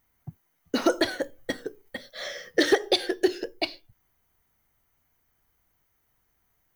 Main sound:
cough